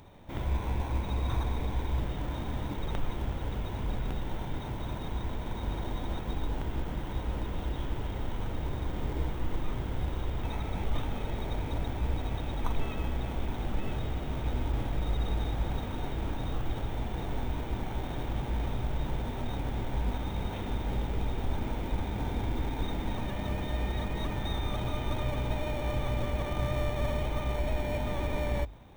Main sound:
mosquito